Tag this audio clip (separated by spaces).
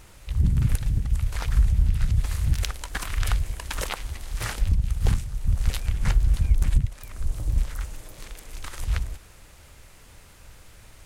footsteps hiking walking